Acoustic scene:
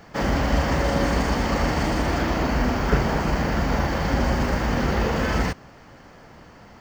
residential area